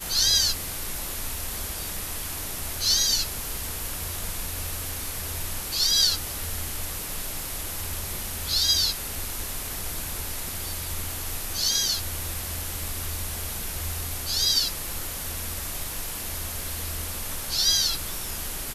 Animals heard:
Hawaii Amakihi